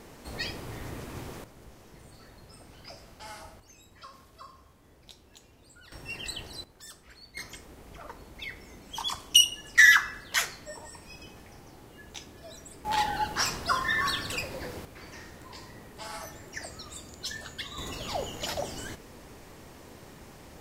Tui birds singing close distant bush NewZealand
New Zealand Tui birds singing in the bush. One Tui is singing close by. It jumps to different branches several times, characteristically flapping its wings. Other birds, mainly Tuis, continuously singing in the distance. Slight wind in the background.
Recorded at Goldies Bush, New Zealand, in October on a sunny day.